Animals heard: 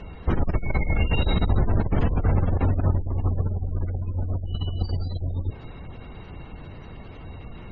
Hermit Thrush, Red-eyed Vireo, Winter Wren